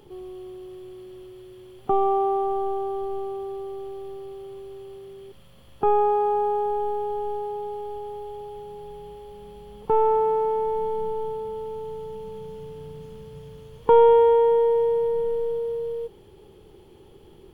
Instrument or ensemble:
electric guitar